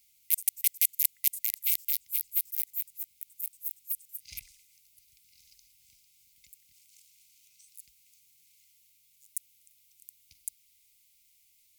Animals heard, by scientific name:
Poecilimon ornatus